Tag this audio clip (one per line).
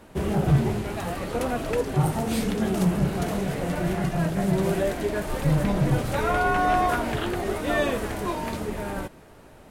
alfonso
chile
commerce
meiggs
paseo
retail
salvador
san
sanfuentes
santiago
street
trade